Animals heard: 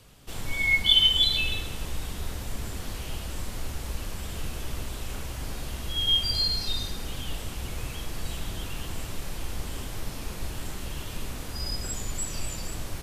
Hermit Thrush, Red-eyed Vireo, Scarlet Tanager